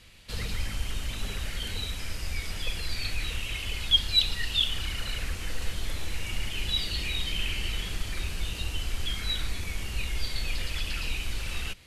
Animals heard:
Apapane